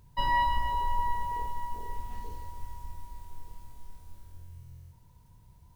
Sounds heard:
piano, keyboard (musical), musical instrument, music